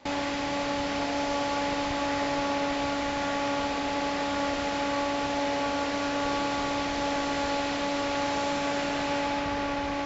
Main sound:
fan